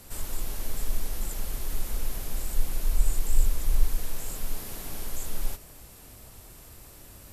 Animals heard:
White-crowned Sparrow